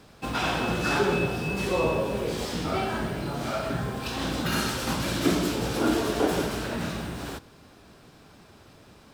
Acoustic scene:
cafe